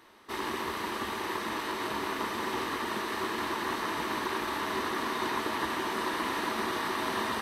Hervidor de agua
ZoomH2n, Domestic, Field-recording, Hervidor, Sound-design